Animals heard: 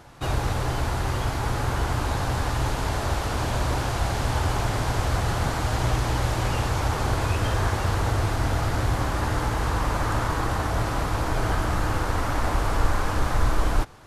American Robin